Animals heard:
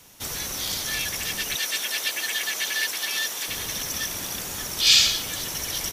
Egyptian Goose